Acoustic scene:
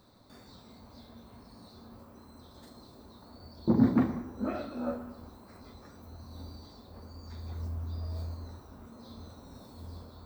park